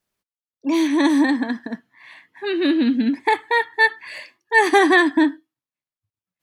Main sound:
laughter